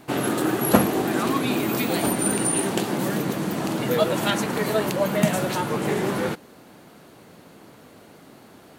Sound Walk 3 LHS
Helicopter, Talking, Cars Braking, Footsteps, A Car Door Closing, an AC Unit, A locker door being opened and closed and a backpack being zipped up in the Soundscape of Loyola High School's Malloy Commons
A, AC, Braking, Car, Cars, Closing, Door, Footsteps, Helicopter, Talking, Unit, backpack, being, closed, locker, opened, up, zipped